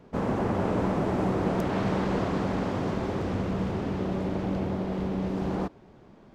pacifica-linda-mar-ocean2
the waves at linda mar, pacifica, california. kids playing in the waves.
kids, linda-mar, ocean, pacific